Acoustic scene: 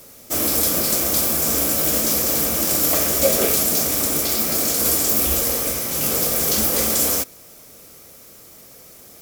restroom